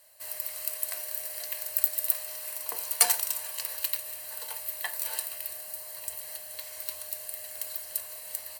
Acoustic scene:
kitchen